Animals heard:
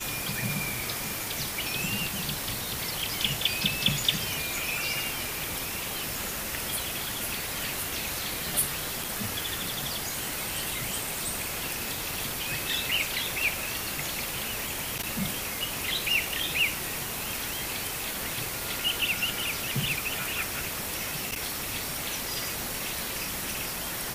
Common Bulbul, Gray-backed Camaroptera